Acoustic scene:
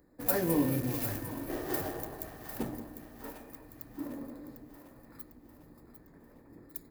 elevator